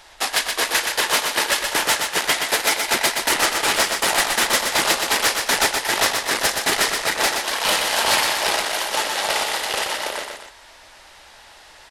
Sonicsnaps LBFR Valentin
france, labinquenais, rennes